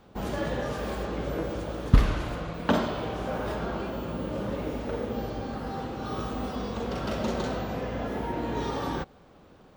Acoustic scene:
cafe